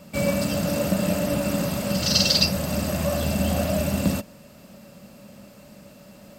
A mystery bird outside my window, I'd like someone to identify it.
Bird, abcopen, Australia, Morning